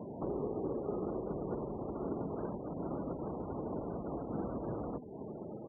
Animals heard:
Winter Wren